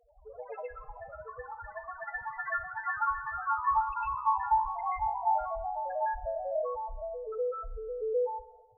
Dreams Of My Machine
This is a loop that I made with a homemade synth.
It is an arpeggiation of a few chords.